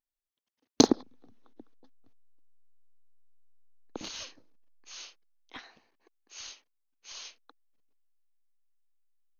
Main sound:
sniff